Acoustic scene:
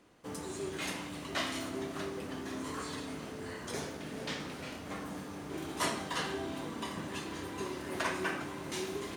restaurant